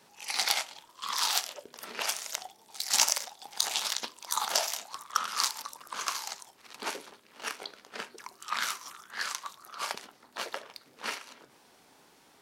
noise of corn-flakes being chewed, open mouth, mono Sennheiser ME66 > Shure fp24 > iRiver H120 (rockbox)/ masticando cereales con la boca abierta.
corn-flakes, environmental-sounds-research